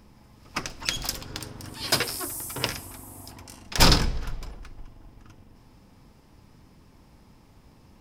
Sound of a screen door opening and closing.
door-closing, field-recording, outdoor, screen-door, summer